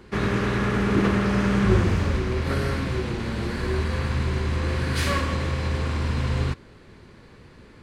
VEHMisc glass recycling truck 2022-07-04 TK SASSMKH8020
A glass recycling truck arrives, dumps a lot of glass into the truck, and then pulls away.
Microphones: Sennheiser MKH 8020 in SASS
Recorder: Zaxcom Maaxx